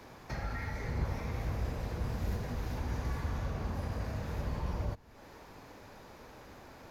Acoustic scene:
subway station